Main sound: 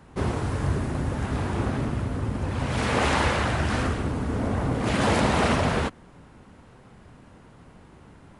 bicycle